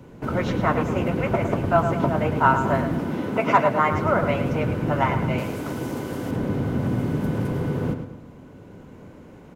Inflight Landing Warning
Inflight ambiance cabin noise. Hostess warns that the plane is about to land.Recording - Edirol R-09 internal mics. "All passengers and crew should be seated with their seatbelts securely fastened. The cabin lights will remain dimmed for landing..."